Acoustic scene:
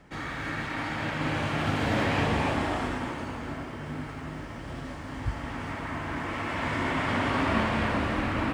street